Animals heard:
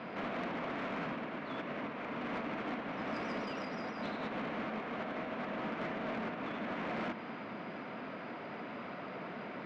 Blue-headed Vireo, Yellow-rumped Warbler